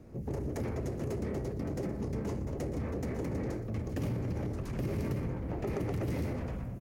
Banging-Slamming Metal Cupboard
Recorded both ON top of cupboard and inside. Sounds similar to a metal door / wall too on some of the hits.
bang, banging, creepy, cupboard, desk, heres, hit, johnny, metal, slam, table